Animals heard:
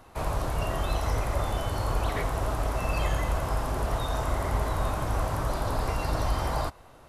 Gray Catbird, Wood Thrush